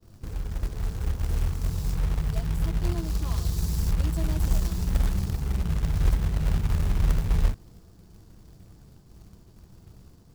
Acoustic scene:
car